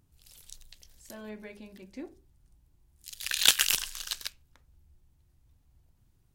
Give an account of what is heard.
Celery braking with condenser mic in studio